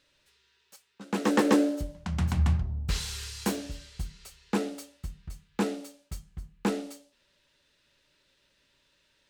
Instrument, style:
drum kit, rock